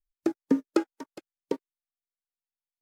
JV bongo loops for ya 1!
Recorded with various dynamic mic (mostly 421 and sm58 with no head basket)
bongo, congatronics, Unorthodox, loops, samples, tribal